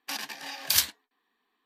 This is the sound of a cd rom opening. Recorded with an iPhone SE and edited with GoldWave.